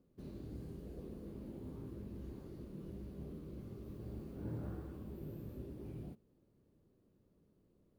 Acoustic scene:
elevator